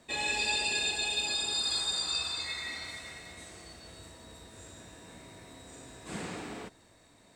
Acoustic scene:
subway station